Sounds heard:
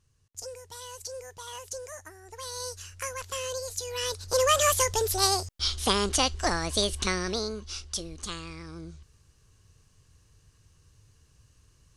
singing, human voice